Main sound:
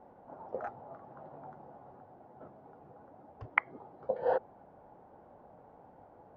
cough